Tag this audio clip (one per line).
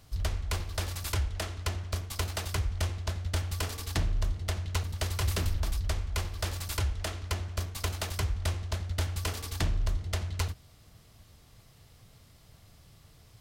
Drum
Loop